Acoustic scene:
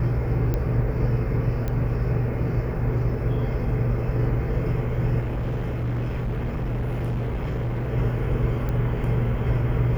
elevator